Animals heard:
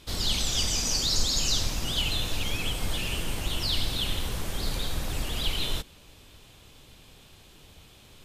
Chestnut-sided Warbler, Red-eyed Vireo, Scarlet Tanager